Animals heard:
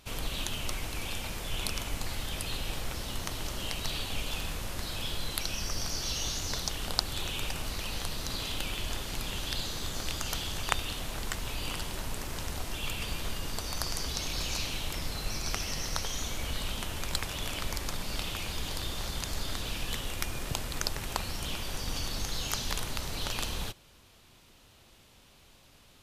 Black-and-white Warbler, Black-throated Blue Warbler, Chestnut-sided Warbler, Ovenbird, Red-eyed Vireo